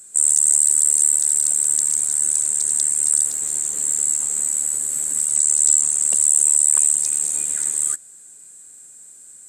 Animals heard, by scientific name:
Tamasa tristigma